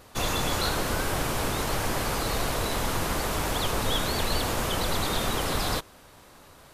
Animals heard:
Fox Sparrow